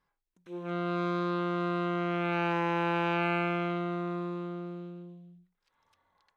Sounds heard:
wind instrument and woodwind instrument, musical instrument, music